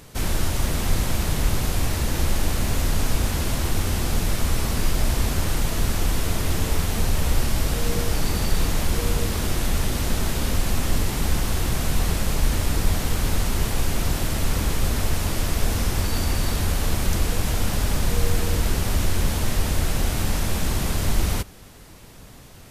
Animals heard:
Black-throated Green Warbler